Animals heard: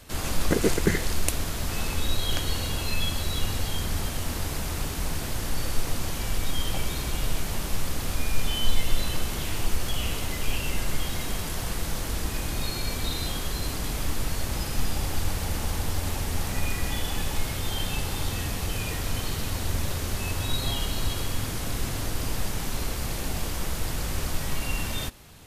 Hermit Thrush, Scarlet Tanager, Yellow-bellied Sapsucker